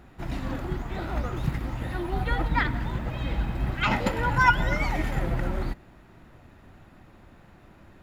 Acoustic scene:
park